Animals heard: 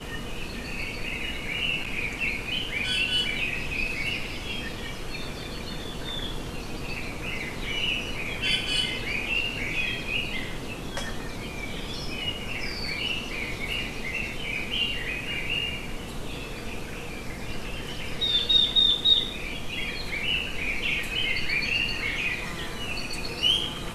Hawaii Amakihi, Iiwi, Red-billed Leiothrix